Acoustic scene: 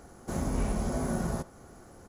elevator